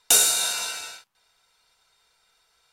Sampled by Janne G:son Berg from his old 909. Cut up and organized by me.
Sampled in one session from my (now sold) 909.
/Janne G:son Berg 2005